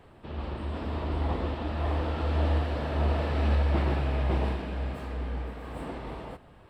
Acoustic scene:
subway station